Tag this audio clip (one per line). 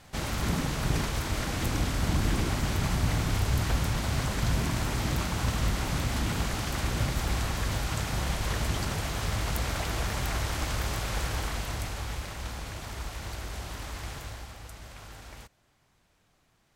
ambience
field-recording
lightning
nature
purist
rain
rumble
storm
thunder
thunderstorm
weather